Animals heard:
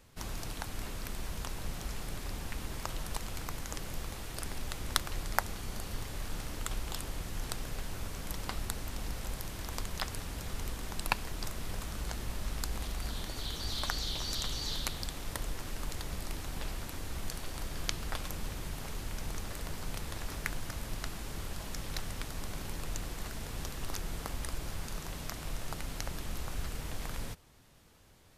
Black-throated Green Warbler, Ovenbird